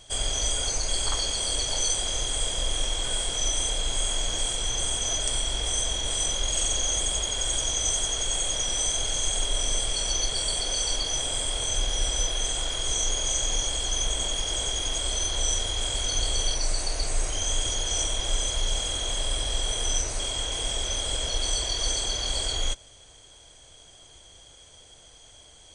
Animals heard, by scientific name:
Phyllomedusa distincta